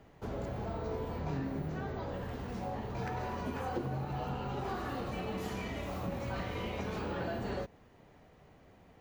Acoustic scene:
cafe